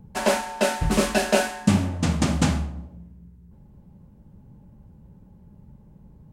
Rock beat loop 5 - hiphop ride hangsnare fill
A drum fill with rimshots and toms. I played it intending that the first snare hit is on the ONE of the bar.
Recorded using a SONY condenser mic and an iRiver H340.